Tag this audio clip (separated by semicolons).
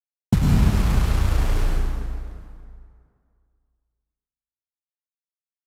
hits; hit; impact